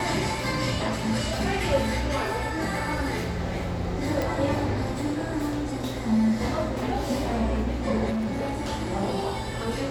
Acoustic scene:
cafe